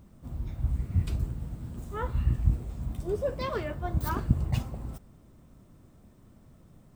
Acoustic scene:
park